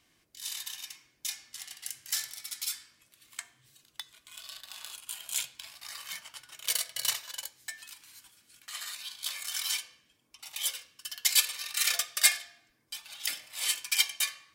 Scraping a Soda Can
Metallic noises of two torn pieces of aluminum scraping against each other. The pieces were from a can of soda, and torn by hand on purpose to have more jagged and unclean edges. Variations available.